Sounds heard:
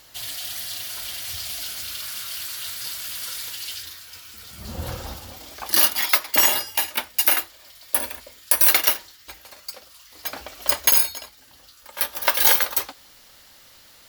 cutlery dishes, running water, wardrobe drawer open close